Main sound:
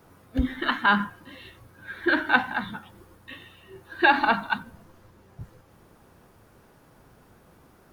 laughter